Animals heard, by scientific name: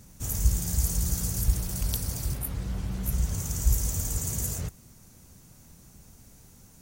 Chorthippus biguttulus